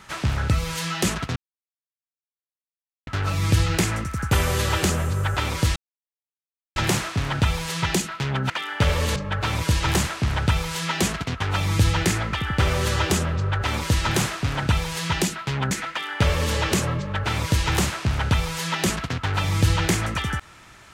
Retro Funk 20.03.2022 1714
Made with Launchpad for iOS. Intended for use in games or videos.
loops, loop, DJ, game